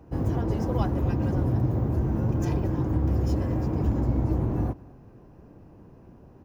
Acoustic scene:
car